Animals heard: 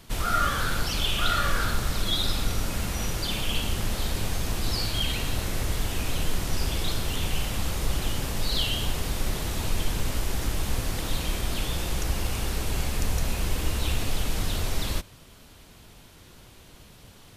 American Crow, Blue-headed Vireo, Ovenbird, Red-eyed Vireo